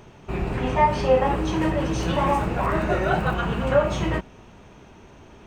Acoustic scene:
subway